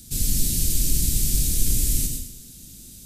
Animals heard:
Ovenbird